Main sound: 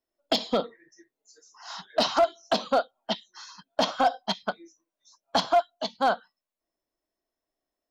cough